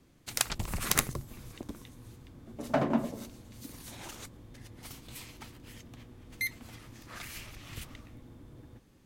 Recording of library books being checked-in and the hold receipt being printed. Some sound of books being de-sensitized. Recored on Zoom H2.